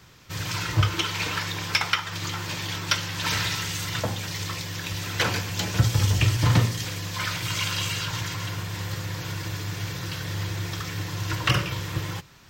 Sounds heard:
cutlery dishes, microwave, running water